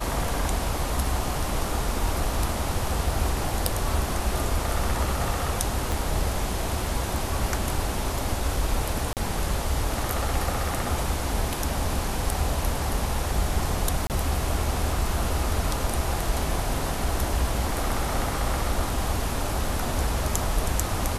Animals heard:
Downy Woodpecker